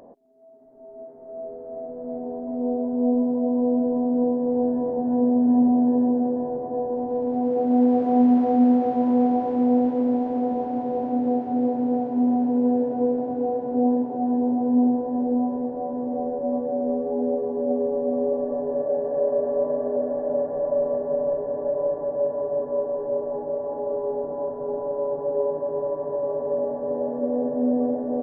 Industrial Drone From Guitar Harmonics
bow, drone, guitar, harmonics, industrial, natural, violin